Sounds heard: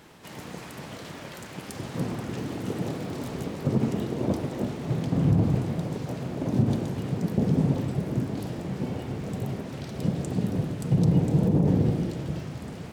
thunder, rain, water, thunderstorm